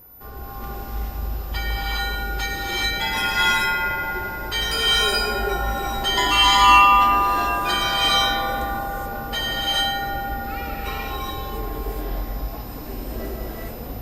SE ATMO Astronomical Clock Olomuc main square at noon
melodies, clock, astronomical, mechanics